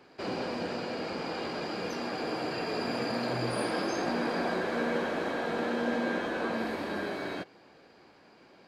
London Underground: train arriving at station, then leaving
Recorded on Marantz PMD661 with Rode NTG-2.
A london Underground train pulling into London Bridge station followed by the doors opening, then closing and finally, the train pulling out of the station.
Platform recording.
arrival, arrive, arriving, departure, Doors, field-recording, leave, leaving, London, London-Underground, people, platform, station, Subway, Train, Travel, tube, Underground